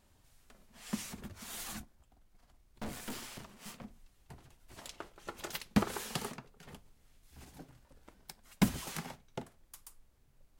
11 Manipulation with the Hardcover files
Putting hardcover into the book shelf.
Panska, Czech, Hardcover, Office, CZ, files